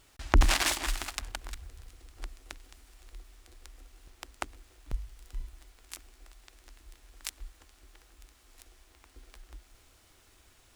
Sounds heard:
crackle